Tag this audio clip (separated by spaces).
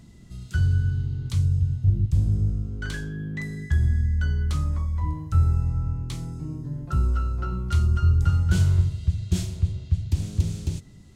game videogamemusic Jazz jazzy music